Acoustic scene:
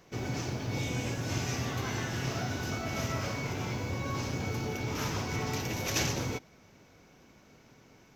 crowded indoor